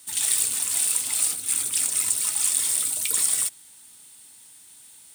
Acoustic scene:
kitchen